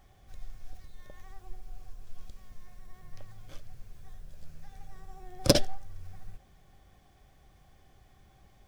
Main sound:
mosquito